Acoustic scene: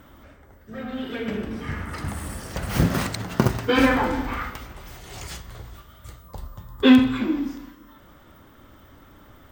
elevator